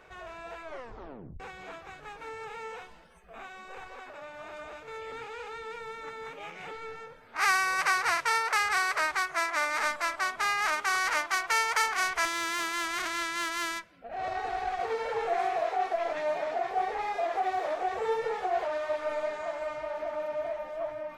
hunting horn players team registered at a hunting horn contest in Montgivray (France)
france, horn, hunting, traditions